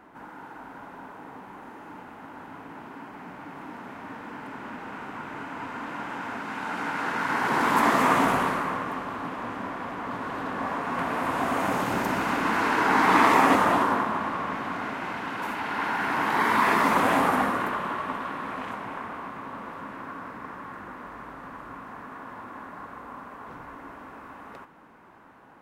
City Road At Night Ambience 2
The ambiance of an inner city street at night.